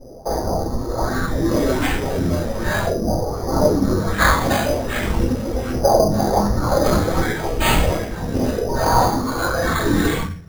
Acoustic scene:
cafe